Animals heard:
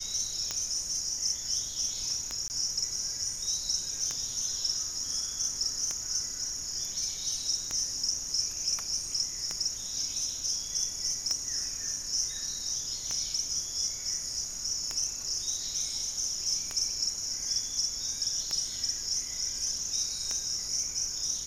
Buff-throated Woodcreeper, Dusky-capped Greenlet, Fasciated Antshrike, Hauxwell's Thrush, Piratic Flycatcher, Undulated Tinamou